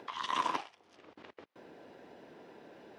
That delicious crunchy sound!
bite, biting, chew, chewing, chip, chips, crisp, Crisps, Crispy, crunch, crunching, crunchy, eat, eating, food, fried, human, male, man, mouth, mush, potatoes, voice